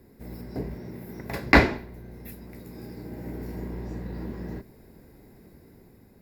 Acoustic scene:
kitchen